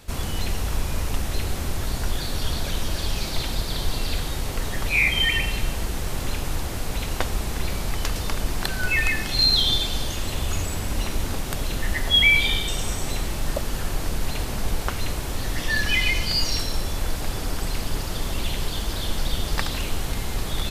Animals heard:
American Robin, Eastern Wood pewee, Mourning Warbler, Ovenbird, Pine Warbler, Veery, Wood Thrush